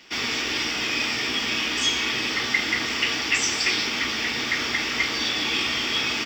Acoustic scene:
park